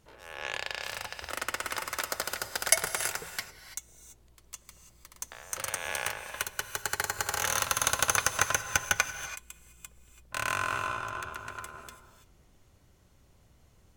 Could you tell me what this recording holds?
Squeaky Chair 01B
Close-mic of a super squeaky office chair. This version is slow creaks with more spring noises.
Earthworks TC25 > Marantz PMD661
squeak, groan, popping, pops, creak, snap